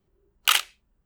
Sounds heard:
camera, mechanisms